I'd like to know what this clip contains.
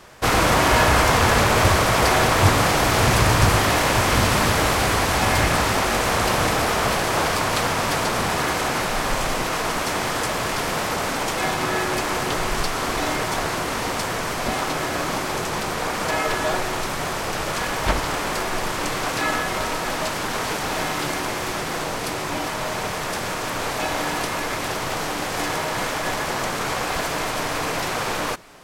rain and bells